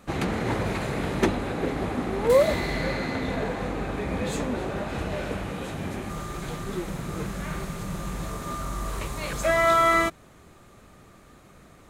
City of Paris, Commuter Train, from outside and inside.